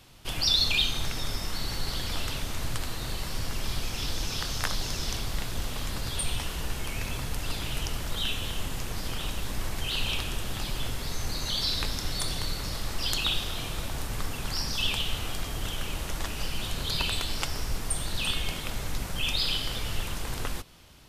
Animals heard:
Black-throated Blue Warbler, Indigo Bunting, Ovenbird, Red-eyed Vireo